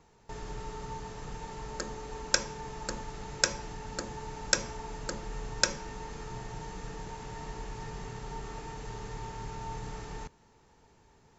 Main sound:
valve